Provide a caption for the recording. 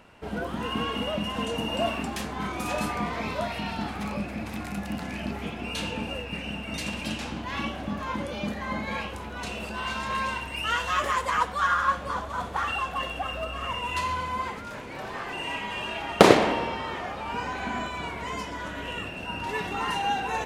Protests in Chile 2019. The police arrive and the protesters calm down 02
Protests in Chile 2019. The police arrive and the protesters calm down, then face each other slightly 02
2019, arrive, Chile, down, face, other, police, protesters, slightly, The, then